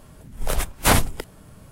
Jump, landing in snow01
Landing in the snow after a jump.